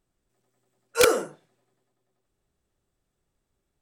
Patrick's Grunt
grunt, sound, patrick